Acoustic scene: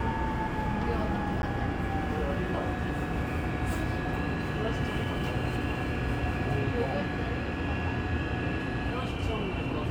subway